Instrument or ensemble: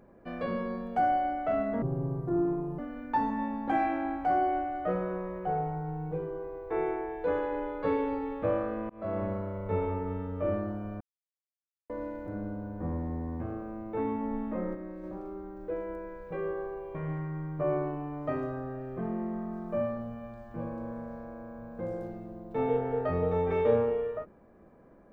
solo piano